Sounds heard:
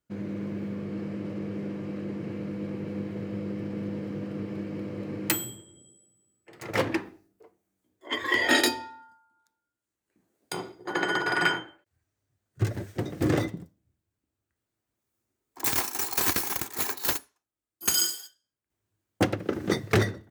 cutlery dishes, microwave, wardrobe drawer open close